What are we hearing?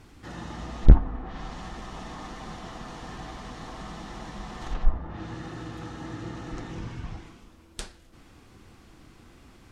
recording of putting a mic in the freezer for few seconds and taking it out